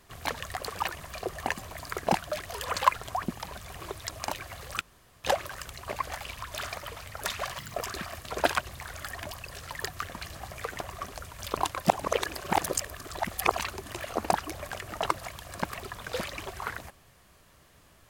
waves splashing softly, some insect buzzs and bird calls. High-pass filtered. Recorded at Ensenada de la Paz, Baja California Sur, Mexico, with two Shure WL183, Fel preamp, and Olympus LS10 recorder
ambiance, field-recording, mexico, nature, splash, water